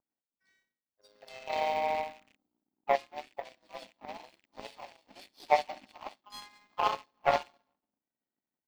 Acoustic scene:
kitchen